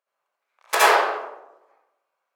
zip lock bag popping
poping, bag